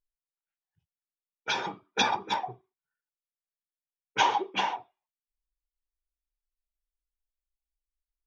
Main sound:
cough